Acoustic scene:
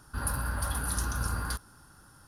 kitchen